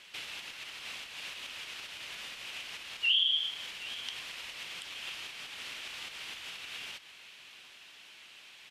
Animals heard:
Veery